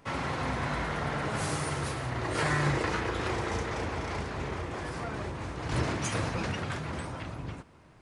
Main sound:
truck